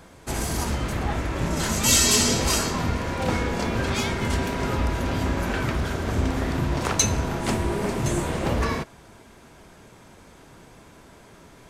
Recordings from "Prater" in vienna.